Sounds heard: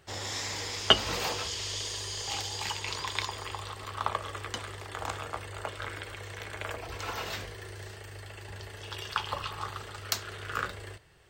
running water